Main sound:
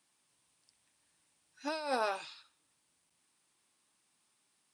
sigh